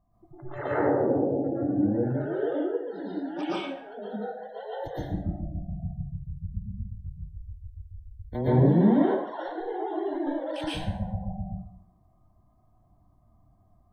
Wire-o-tron3
Some noises made by stretching 25 ft of steel wire between two chairs and striking, scraping, etc.
alien, cartoon, effects, fx, laser, sound-effects, sound-fx, space, star-trek